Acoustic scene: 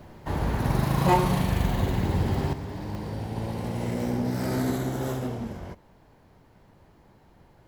street